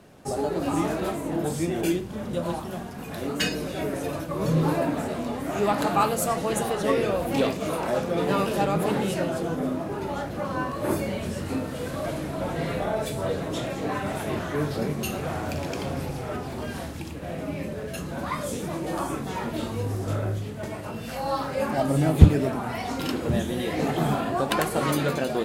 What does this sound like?
This is a recording of a traditional brazilian family restaurant opening and getting crowded during a sunny beautiful weekend in Rio de Janeiro.
stereo, plates, forks, restaurant